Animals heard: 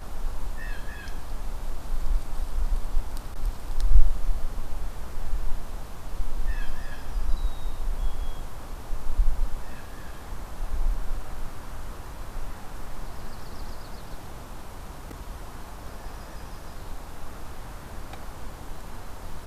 Black-capped Chickadee, Blue Jay, Yellow-rumped Warbler